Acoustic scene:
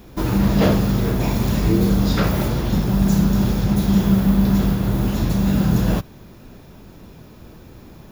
restaurant